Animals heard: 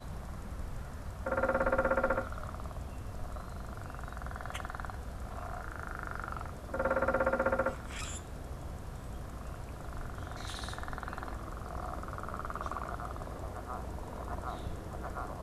Common Grackle, unidentified bird